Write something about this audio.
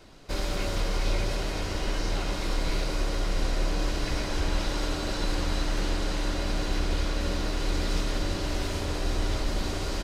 060815 teren fabryki
06.08.2015: fieldrecording made during an ethnographic resarch (cultures of freight project). The factory noise recorded in Szczecinek (in POland). Recorder Zoom H1.